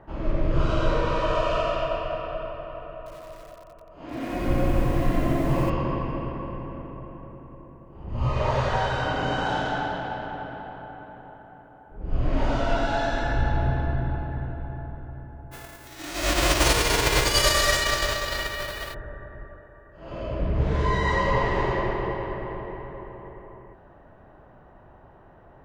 Insane Laughing & Singing Ghost
I added Stereo Reverb, an effect plugin created by Fons Adriaensen. The resulting sound reminds me of shrill, almost-inhuman gibbering, mixed with insane opera-like singing, of the sort that you may hear echoing through the halls of a haunted Bedlam on full-moon nights. I imagine this is what the ghost of an unfortunate who perished in Bedlam might sound like.
ghostly, haunted, gothic, fear, paranormal, spectre, phantom, spooky, Halloween, ghost, creepy